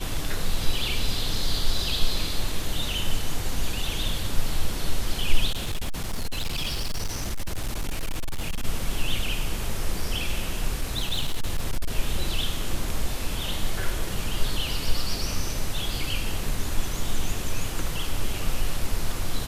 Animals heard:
Black-and-white Warbler, Black-throated Blue Warbler, Ovenbird, Red-eyed Vireo